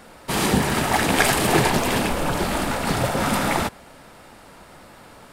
Dubrovnik Rocky Beach Sea by the Wall 02
Recorded at the beach of the City Wall of Dubrovnik, Croatia
Adriatic, Beach, Croatia, Dubrovnik, Ocean, Rocks, Sea, Splash, Summer, Wall, Water, Waves